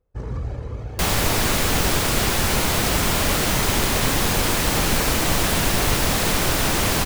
Space monster Roar
Roar of an other worldly monster
Recordist Peter Brucker / recorded 5/20/2018 / shotgun microphone / edited in Logic Pro X
alien, creature, horror, monster, roar, sci-fi, snarl, space, war